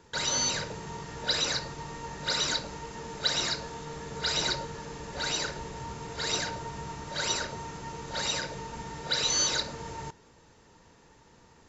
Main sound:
slide rail